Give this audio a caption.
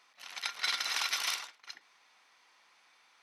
Chain pulled from a chain pulley.